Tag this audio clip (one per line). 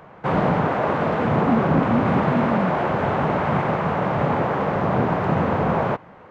tone
wind
air
arctic
cold
winter